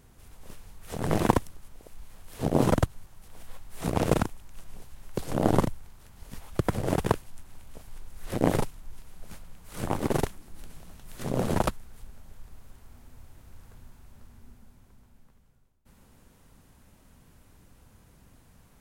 Tried to keep the steps separate in case any one needed to edit them...!